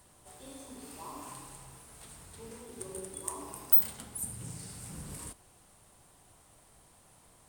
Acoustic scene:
elevator